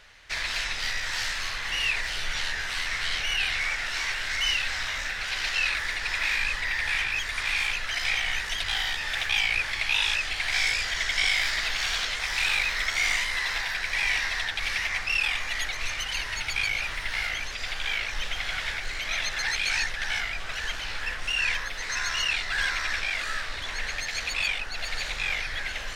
The Eider is the longest river of the German state of Schleswig-Holstein. The river starts near Bordesholm and reaches the southwestern outskirts of Kiel on the shores of the Baltic Sea, but flows to the west, ending in the North Sea. There a barrier keeps away the high flood and just next to it was this colony of terns. AudioTechnica AT835ST into Oade FR2-le.
northsea, seeschwalbe, birdsong, sternidae, eider, terns, terner, field-recording, sea, seagulls